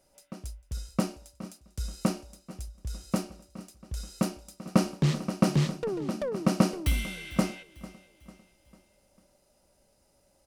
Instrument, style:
drum kit, funk